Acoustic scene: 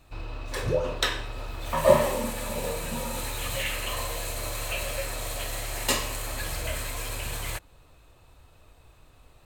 restroom